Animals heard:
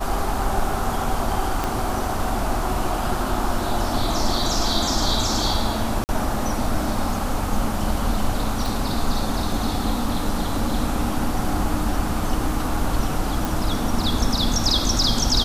Ovenbird